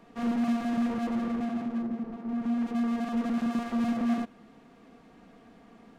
This technological drone sound was made from what was originally a chaotic recorder sound file.